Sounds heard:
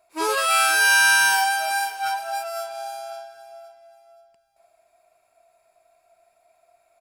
harmonica, musical instrument, music